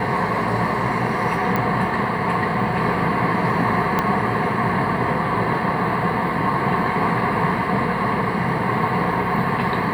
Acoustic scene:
street